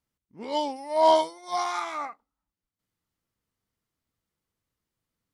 129 reus schrikt
Shout.
Recorded for some short movies.